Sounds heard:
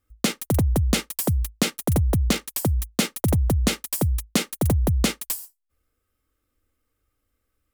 drum kit, percussion, musical instrument, music